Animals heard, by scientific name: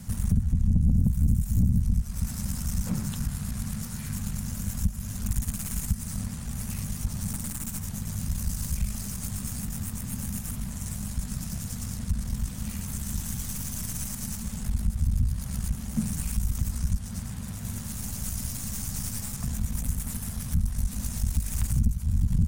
Pseudochorthippus parallelus